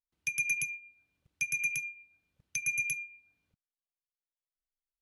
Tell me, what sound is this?
A ding ding sound